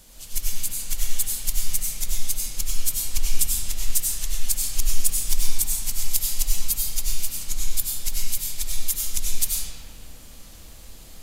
Sonido de salero. Shaker sound
pimienta, sal, salero, salt